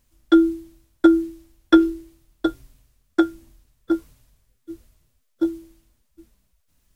african sound 1
Some notes from an african instrument
percussion, perc, sound, african